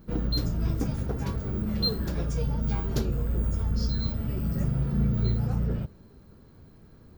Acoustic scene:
bus